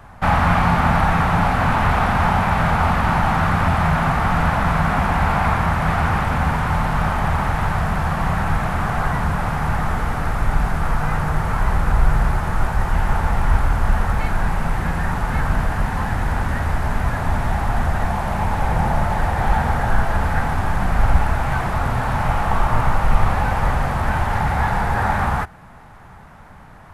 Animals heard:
Snow Goose